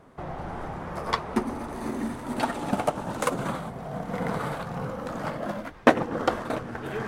skateboarders attempting tricks - take 04